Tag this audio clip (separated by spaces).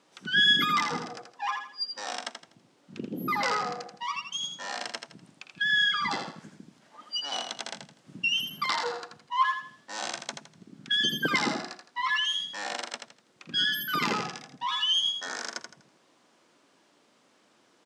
playground squeaks Swing